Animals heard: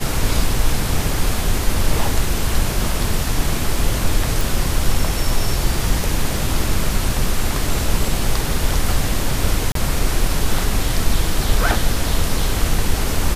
Black-throated Green Warbler, Ovenbird